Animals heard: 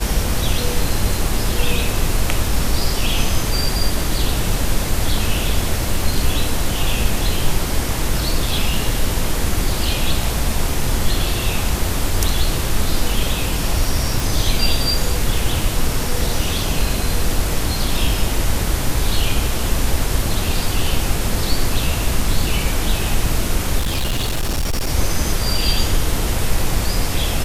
Black-throated Green Warbler, Red-eyed Vireo